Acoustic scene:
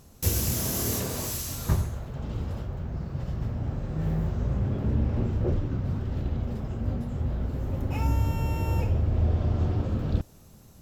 bus